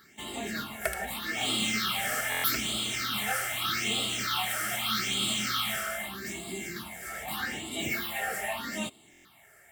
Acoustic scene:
cafe